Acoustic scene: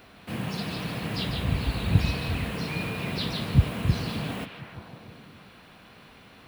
park